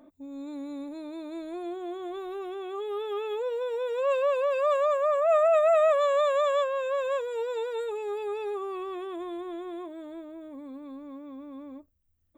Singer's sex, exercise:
female, scales